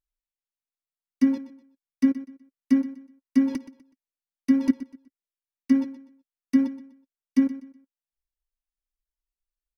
Some plucks with old zither instrument recorded at home, retuned in Ableton.
home-recording, rodentg3, Zither